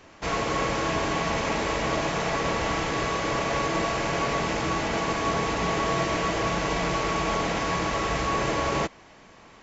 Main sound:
fan